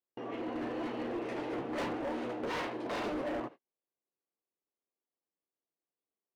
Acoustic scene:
cafe